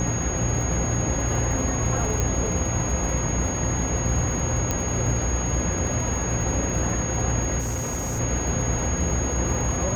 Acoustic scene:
subway